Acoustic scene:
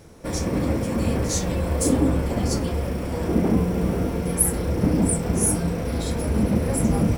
subway